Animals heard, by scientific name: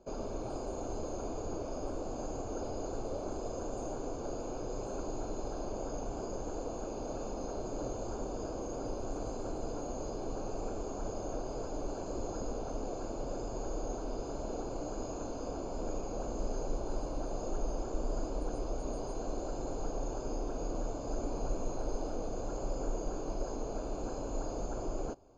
Leptodactylus notoaktites